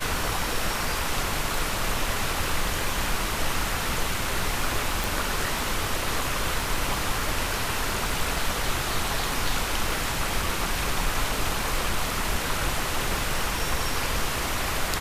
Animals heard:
Black-throated Green Warbler, Ovenbird